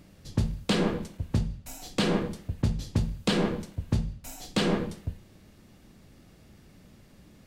hip hop 5
beat rework with fl studio sequencer and slicex vst + a additional snare. 93 bpm.
Adobe audition for reverb
beat for sampler mpc,sp,...
downtempo, loops